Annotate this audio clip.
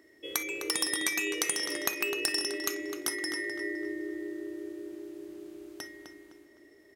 baby bell rattle 05
A baby bell/rattle. Recorded using a Zoom H4 on 12 June 2012 in Cluj-Napoca, Romania. High-pass filtered.
baby, bell, child, rattle, toddler, toy